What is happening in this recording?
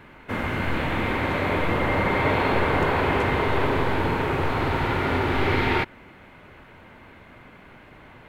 Working on an animation that has a plane crash.
Bits from: